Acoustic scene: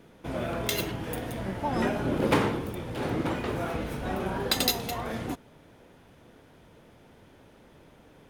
crowded indoor